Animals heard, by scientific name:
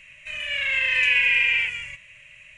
Ameerega picta, Physalaemus albonotatus